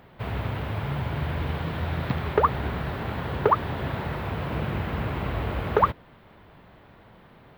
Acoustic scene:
residential area